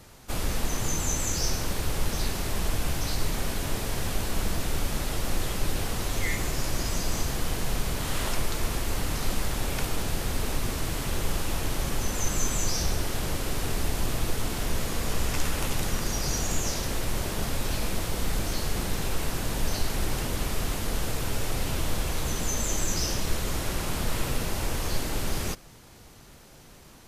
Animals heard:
American Redstart, Least Flycatcher